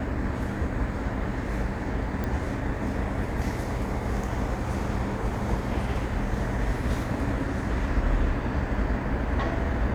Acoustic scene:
elevator